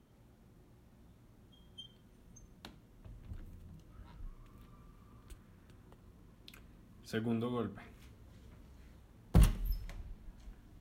A doors open
opening, open, doors